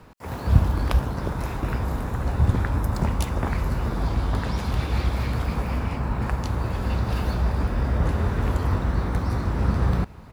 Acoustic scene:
street